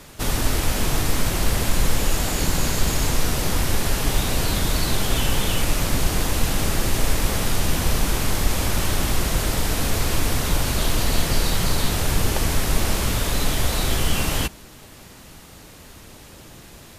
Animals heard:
Black-and-white Warbler, Ovenbird, Veery